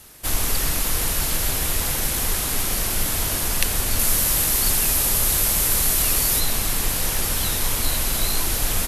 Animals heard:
Eurasian Skylark, Hawaii Amakihi